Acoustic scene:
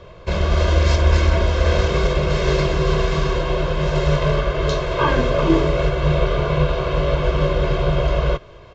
elevator